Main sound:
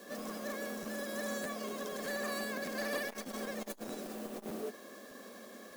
mosquito